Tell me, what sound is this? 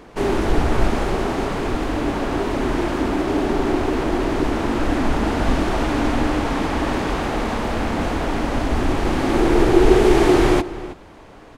Hurricane Ophelia - Youghal, Co. Cork, Ireland - 16th October 2017